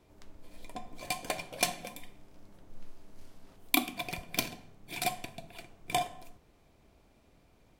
The process of unscrewing the cover of a glass pot and then screwing it back again. Recorded with a Sony PCM-D50.